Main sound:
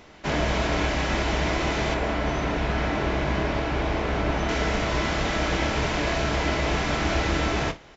fan